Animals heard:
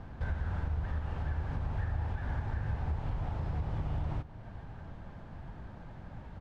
American Crow